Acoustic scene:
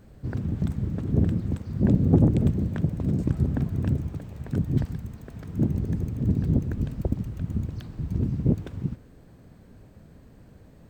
park